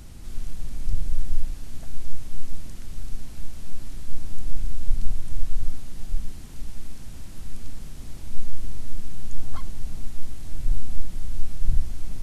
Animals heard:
Hawaiian Petrel